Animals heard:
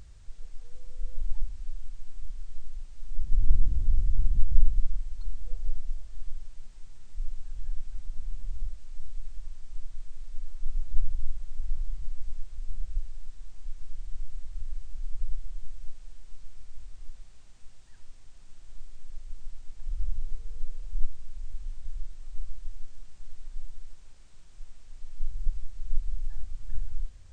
Hawaiian Petrel